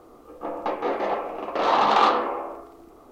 Mesh Basket 1
More short hits fall and then a short scrape. Another pretty useful sound.